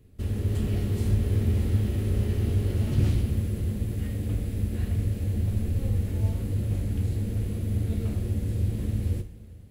shop refrigerator3
Hum of the refrigerator in the super market.
See also in the pack.
Recorded: 08.03.2013.